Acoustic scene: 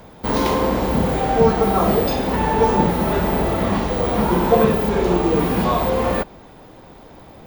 cafe